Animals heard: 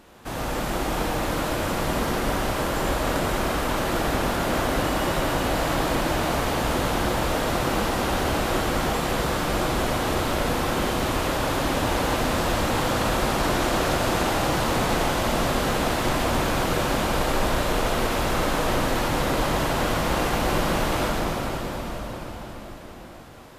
Hermit Thrush